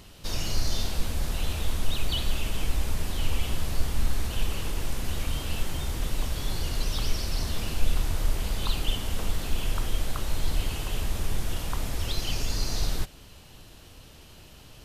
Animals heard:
Chestnut-sided Warbler, Hermit Thrush, Red-eyed Vireo